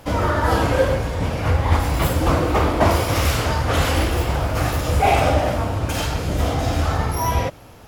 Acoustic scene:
restaurant